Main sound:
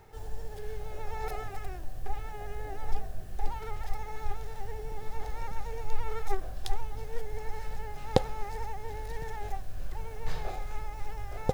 mosquito